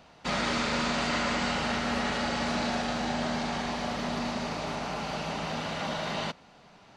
police chopper3
Police helicopter and a dozen cop cars, including a K-9 unit searching the hood, recorded with DS-40 and edited in Wavosaur. Circling overheard, searchlight blaring, cop car lights flashing.
chopper, field-recording, helicopter, manhunt, police, search